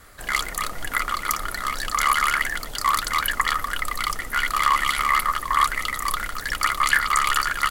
little creek in the woods2
A very little creek deep in the woods in northern Bohemia (Czech republic). The sound is bit weird, squeaking.
Recorded with Zoom H4N and normalized.